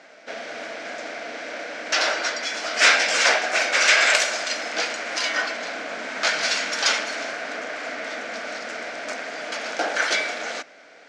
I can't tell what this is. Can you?
construction glass debris falling though chute into dumpster
chute, construction, debris, dumpster, falling, glass, into, though